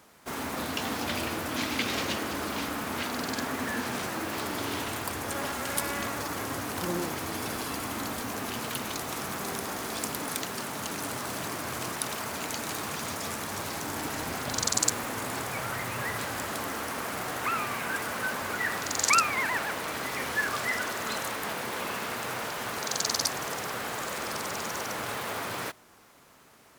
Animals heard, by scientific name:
Albarracinia zapaterii